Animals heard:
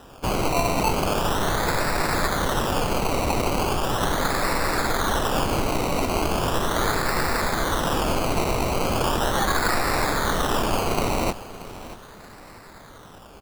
Black-throated Green Warbler, Ovenbird